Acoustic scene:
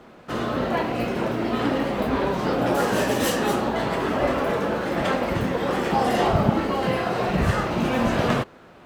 crowded indoor